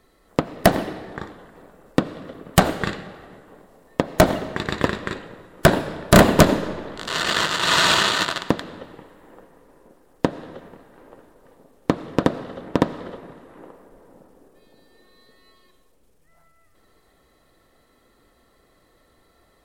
Recorded by my MP3 player. Rockets were launched from the edge of the street approx from 100 meters away.